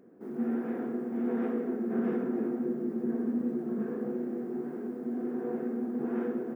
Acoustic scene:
subway